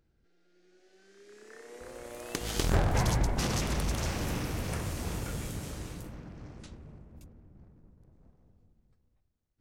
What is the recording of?
Explosion of a Power Central